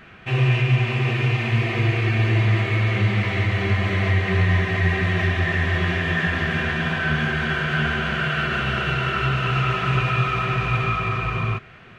Horror Sounds 9
Sinister, Thrill, Ambiance, Scary, Sound, Horror, Creepy, Evil, Spooky, Dark, Atmosphere